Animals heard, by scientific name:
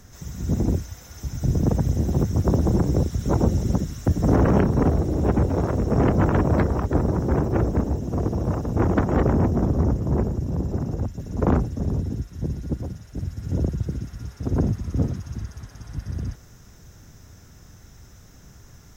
Graptopsaltria nigrofuscata